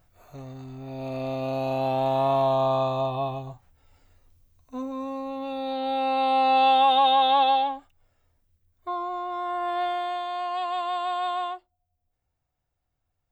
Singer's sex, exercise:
male, long tones